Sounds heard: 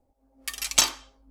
cutlery and silverware, domestic sounds and home sounds